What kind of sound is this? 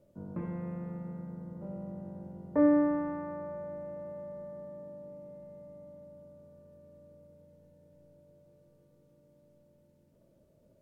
Melodic piano released as part of an EP.